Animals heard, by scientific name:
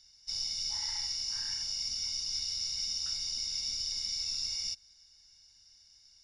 Boana albopunctata